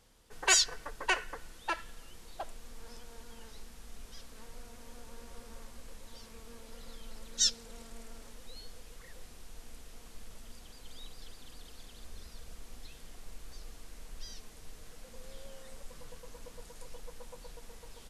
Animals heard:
Chukar, Hawaii Amakihi